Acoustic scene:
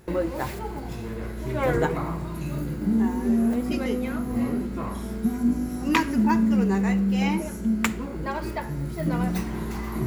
restaurant